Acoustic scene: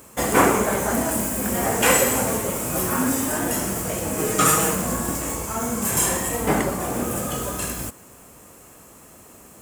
crowded indoor